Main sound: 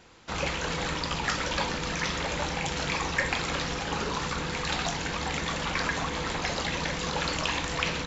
pump